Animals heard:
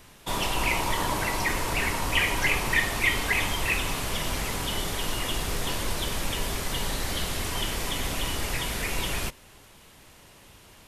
Yellow-whiskered Greenbul